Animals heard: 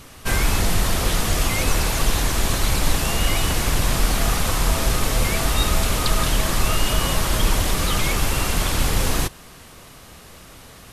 Blue-naped Mousebird